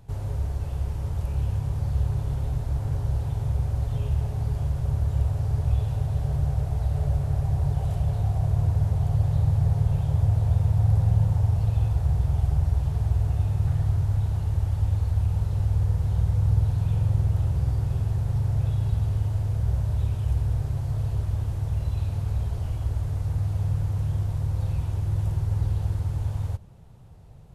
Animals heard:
Red-eyed Vireo